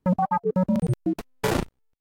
Some melodic and clicky rhythmic notes. Created with a Nord Modular making FM feedback processed through a gate and other manipulations.
nord, bloop, fm, funny, beep, notes, rhythm, loop, space